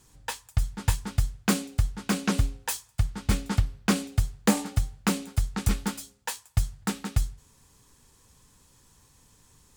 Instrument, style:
drum kit, rock